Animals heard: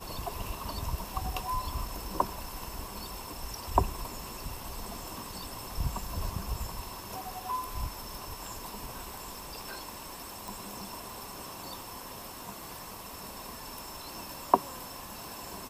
Tropical Boubou